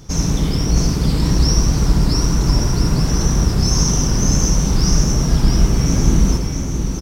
summer on the balcony
balcony, field-recording, summer, test